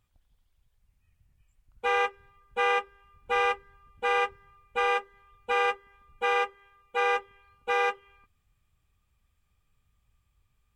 Car Alarm recorded on a Tascam with an Azden shotgun mic, with wind cover. Recorded about 4-6 feet from the front of the vehicle. Audio is straight outta recorded, no post production.